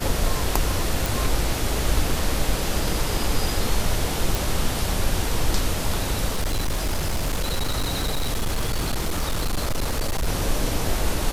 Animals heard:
Black-throated Green Warbler, Winter Wren